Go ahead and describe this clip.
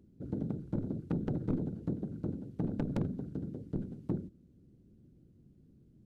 drum-like instrument. Sounds for your toolbox.
bits, fragments, lumps